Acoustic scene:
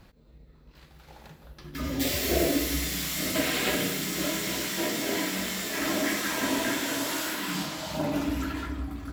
restroom